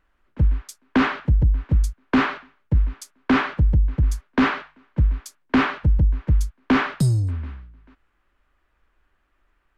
Jarbie Drum Intro
Playing around in Ableton Live 10 Lite, with my Alesis Recital Pro and iRig Keys midi devices. Might make a great podcast intro. Drums are "Jarbie Kit" in AL10L.
alesis, beat, drum, intro, introduction, irig, jarbie, podcast, theme